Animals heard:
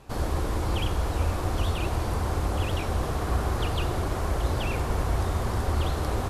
Red-eyed Vireo